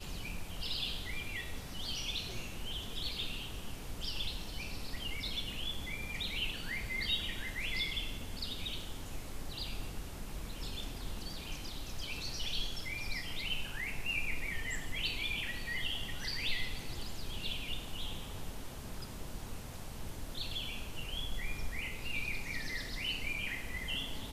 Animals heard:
Black-throated Blue Warbler, Chestnut-sided Warbler, Ovenbird, Red-eyed Vireo, Rose-breasted Grosbeak